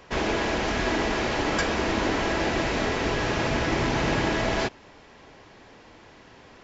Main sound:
fan